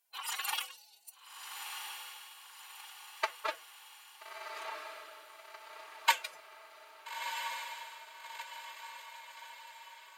wine/water pouring into a glass
bottle, glass, wine